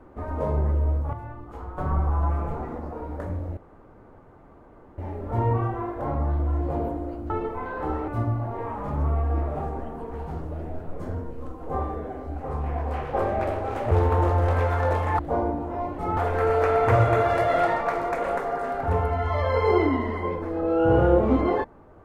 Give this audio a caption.
Recorded in the New Orleans French Quarter during early August 2017.
jazz, New, Orleans, street